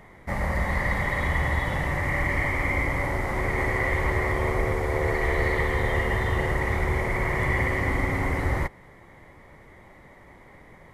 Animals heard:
Veery